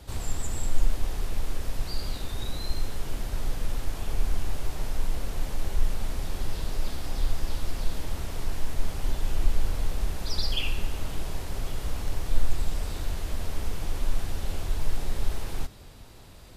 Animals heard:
Bay-breasted Warbler, Blue-headed Vireo, Eastern Wood pewee, Ovenbird